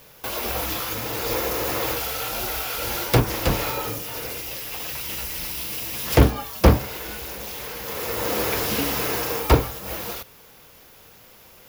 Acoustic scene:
kitchen